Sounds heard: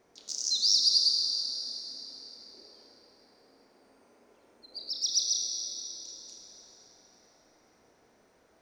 bird vocalization and bird call and bird song, bird, wild animals, animal